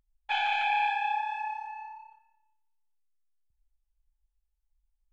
TransporterStartBeep0 STTOS recreated
A relatively close recreation of an iconic sound used mainly for the start of a transporter function in the original series of Star Trek. This is version "0" as opposed to version "1", and thus it has a harder attack and no noise in the oscillator. Created mathematically in Analog Box, polished in Cool Edit Pro.
sttos, transporter